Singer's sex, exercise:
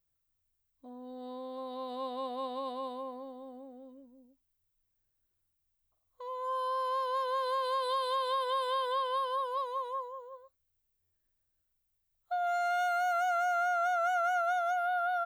female, long tones